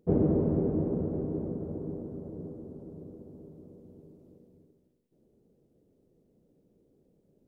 low waterdrop effect with reverb
ambient, drop, ocean, water